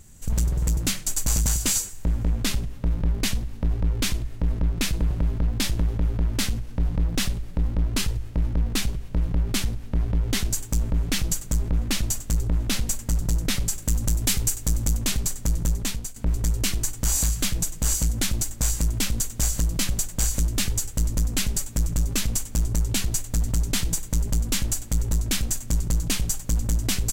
Recorded some messages from my phone into audacity and added effects such as phaser and delay. Improvised over top of the messages with distorted tr606 beats.
techno, drum, human, beat, phone, delay, hardcore, tr606, extreme, voice, hard, bass, distortion, insane, accent, acid, hardware, indian, re20, space, echo, funny, recording, flange, phaser, loop, quadraverb, pizza, message, roland